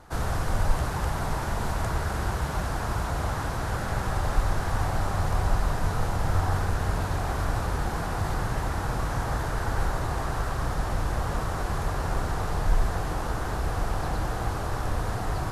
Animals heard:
American Goldfinch